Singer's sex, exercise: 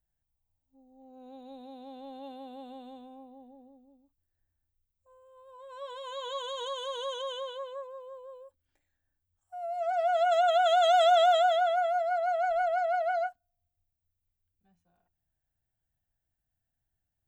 female, long tones